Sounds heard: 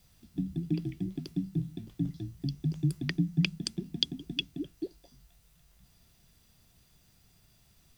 bathtub (filling or washing), gurgling, domestic sounds and home sounds, water